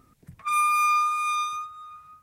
the sounds on this pack are different versions of the braking of my old bike. rubber over steel.